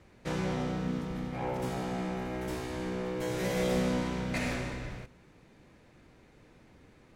Early music group tuning their instruments en Santa Teresa Church in San Sebastian, Basque Country
MUSIC, TUNING, EARLY